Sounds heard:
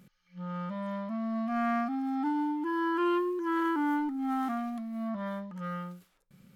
wind instrument and woodwind instrument, musical instrument, music